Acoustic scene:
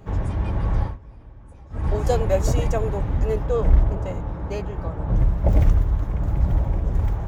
car